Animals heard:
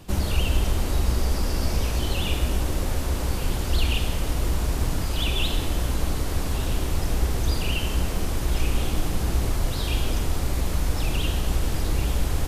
Black-throated Blue Warbler, Red-eyed Vireo